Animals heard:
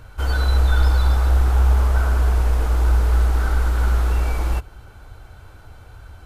American Crow, Hermit Thrush